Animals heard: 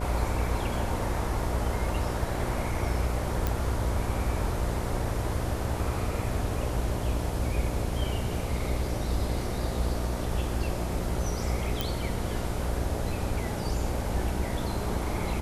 Common Yellowthroat, Gray Catbird